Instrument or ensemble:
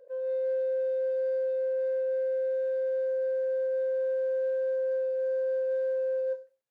baroque bass recorder